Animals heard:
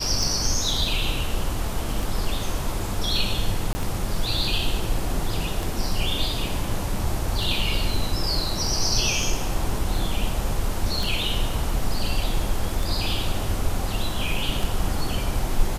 Black-throated Blue Warbler, Eastern Wood pewee, Red-eyed Vireo